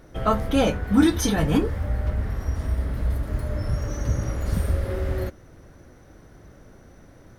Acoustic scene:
bus